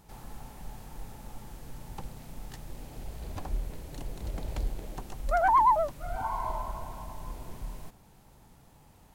canadian loons
Recorded from a canoe on a lake near Smithers, British Columbia. Zoom H4N recorder, on board stereo mic. Volume raised on clip.